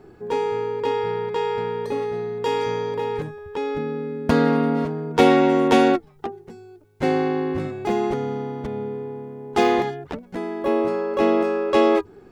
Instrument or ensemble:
acoustic guitar